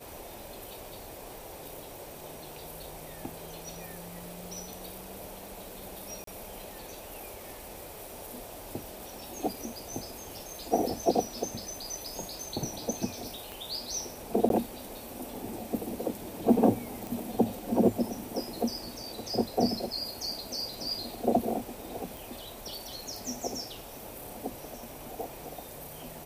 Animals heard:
Brown Woodland-Warbler, Cinnamon-chested Bee-eater, Waller's Starling